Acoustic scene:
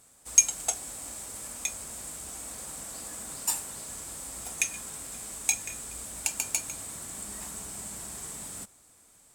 kitchen